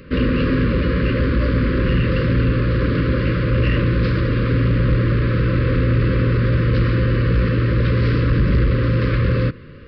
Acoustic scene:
subway station